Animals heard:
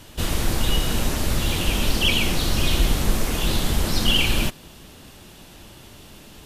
Ovenbird, Red-eyed Vireo